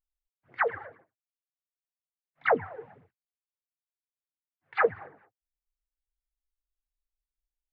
Laser blast x3
The sound of a "Star Wars" style laser gun firing off 3 separate blasts.
Created using a metal slinky.
ray-gun, science, shooting, zap, fiction, blaster, fire, retro, shoot, starwars, space, ray, weapon, gun, shot, lazer